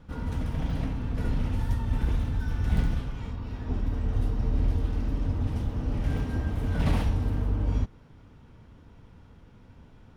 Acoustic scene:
bus